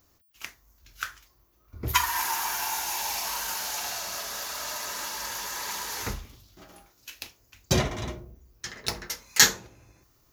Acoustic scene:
kitchen